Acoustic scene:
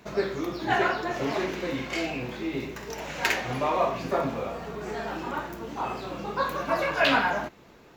crowded indoor